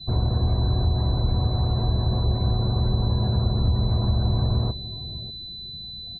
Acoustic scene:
car